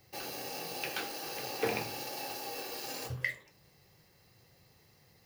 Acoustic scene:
restroom